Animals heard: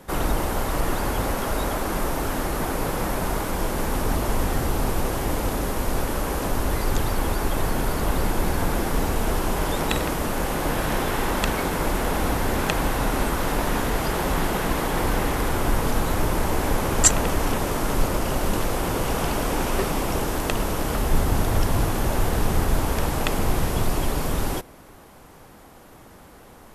Hawaii Amakihi